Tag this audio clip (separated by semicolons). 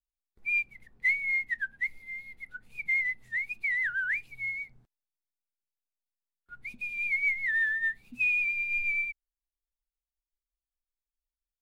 Water; Animals; Field-Recording